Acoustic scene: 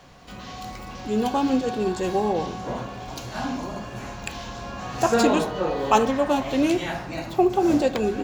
restaurant